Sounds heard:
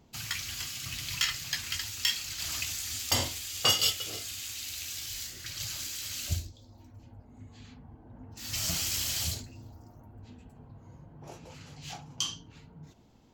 cutlery dishes, light switch, running water